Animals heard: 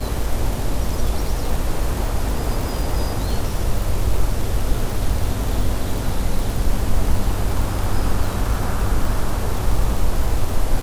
Black-throated Green Warbler, Chestnut-sided Warbler, Ovenbird